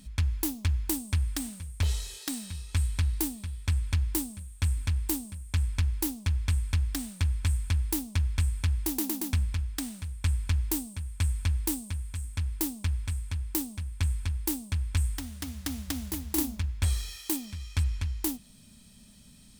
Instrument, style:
drum kit, rock